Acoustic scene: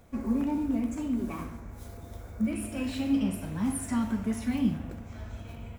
subway station